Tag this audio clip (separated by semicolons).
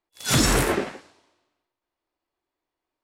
Wizard; Magic; Swing; Sword; Dagger; Lightning; Thunder; Spell; Swish